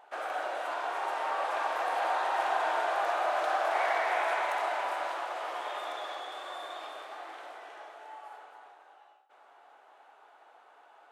Crowd Cheering - Soft Cheering 2
A sound of a cheering crowd, recorded with a Zoom H5.
event, people, concert, sports, loud